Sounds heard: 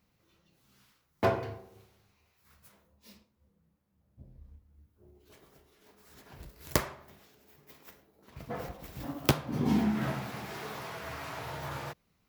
toilet flushing